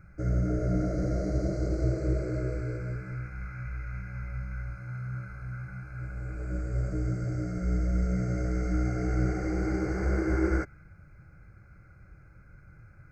cw monk1
I made this from 10-12 different voices, stretch and reverb it. Just listen.
monk, synthesized, throat